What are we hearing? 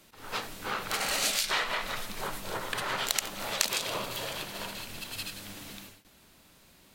08-2 cat rating in sand
Cat is ratinf in sand. How she can do it ? I dunno
cat, sand